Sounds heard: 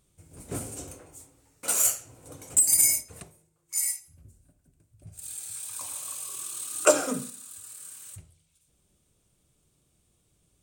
cutlery dishes, running water, wardrobe drawer open close